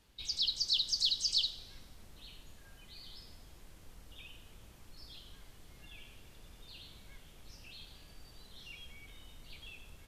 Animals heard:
Black-throated Green Warbler, Ovenbird, Red-eyed Vireo, White-breasted Nuthatch, Wood Thrush